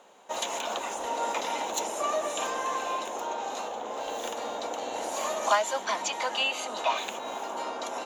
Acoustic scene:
car